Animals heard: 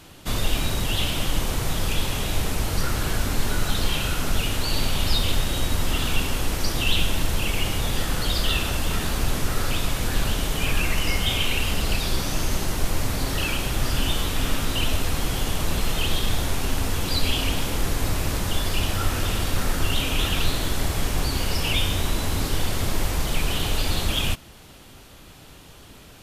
American Crow, Black-throated Blue Warbler, Eastern Wood pewee, Red-eyed Vireo